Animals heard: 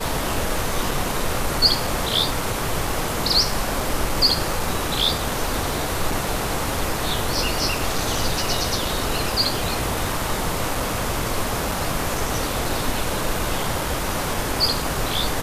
Dusky Flycatcher, Fox Sparrow